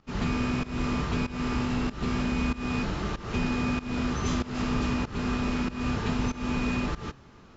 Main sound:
slide rail